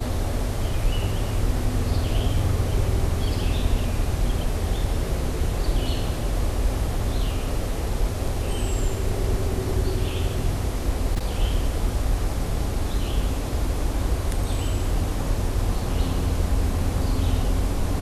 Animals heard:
Red-eyed Vireo, unidentified bird